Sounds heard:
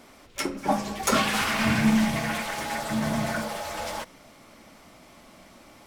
toilet flush, water, domestic sounds and home sounds